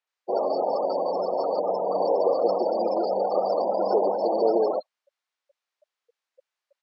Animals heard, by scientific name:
Cicada orni